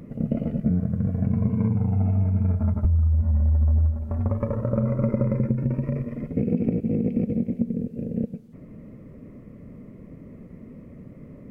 A monster or dragon cry
scream, dragon, etc